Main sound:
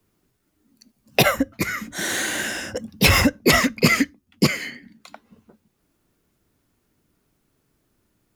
cough